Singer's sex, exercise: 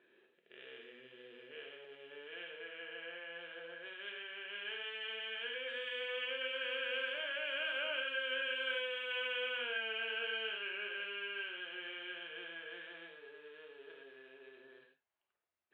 male, scales